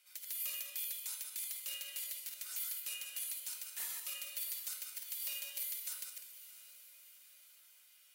A percussion topper for EDM genres, works for Dubstep, Future Bass, Trap, etc.
Made in Reaper.